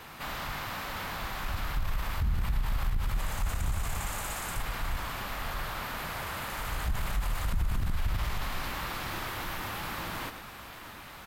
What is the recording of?
wind in the autumn forest - front
autumn-forest, forest, nature, sound, strong-wind, trees, wind, woods